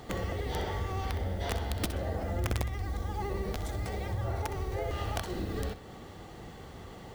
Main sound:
mosquito